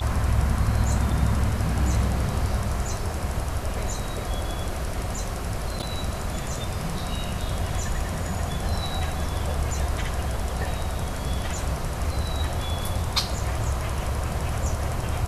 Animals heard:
Black-capped Chickadee, Red-winged Blackbird, unidentified bird